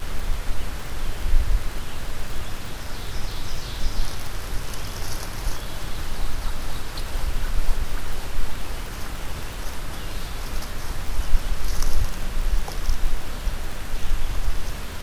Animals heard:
Ovenbird